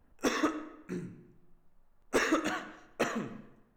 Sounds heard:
cough, respiratory sounds